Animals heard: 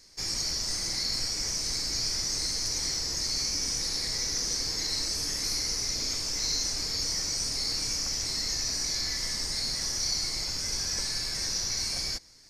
Long-billed Woodcreeper